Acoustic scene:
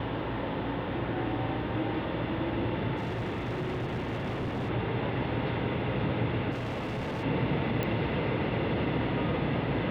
subway